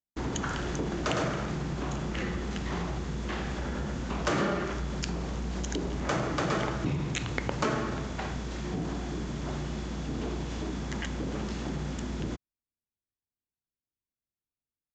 Wooden creak
Suspense, Orchestral, Thriller
Suspense, Thriller